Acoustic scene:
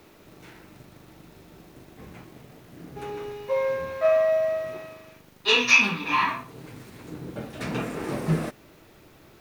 elevator